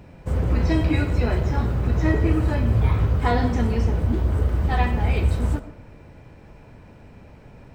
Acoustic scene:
bus